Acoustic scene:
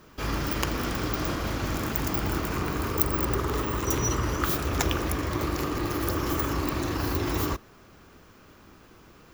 street